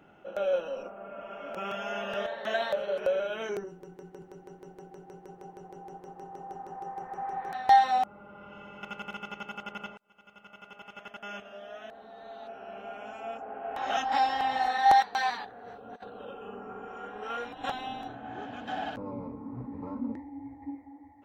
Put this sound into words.
glitched crying
creepy, crying, glitched